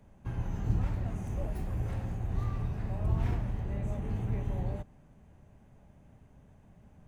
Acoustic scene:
bus